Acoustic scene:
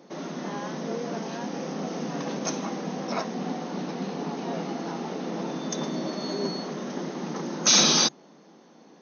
subway